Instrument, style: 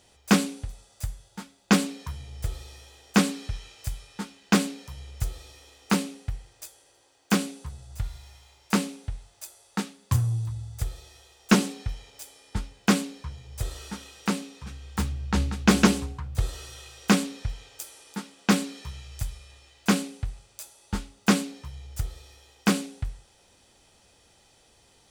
drum kit, rock